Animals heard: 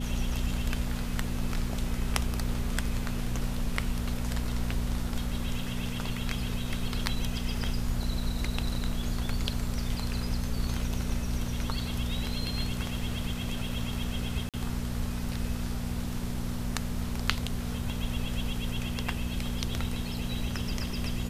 Eastern Wood pewee, Red-breasted Nuthatch, White-breasted Nuthatch, Winter Wren